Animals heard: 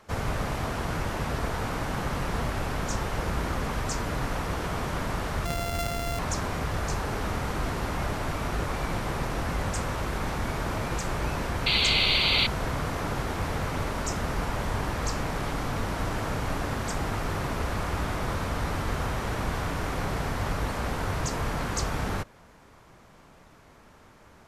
unidentified bird